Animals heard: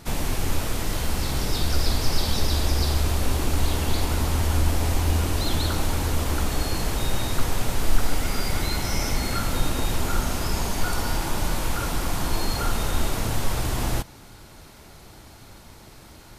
American Crow, Black-capped Chickadee, Black-throated Green Warbler, Brown Creeper, Ovenbird, Red-eyed Vireo